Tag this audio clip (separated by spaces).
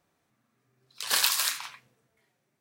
arrugar pl plastic stico transition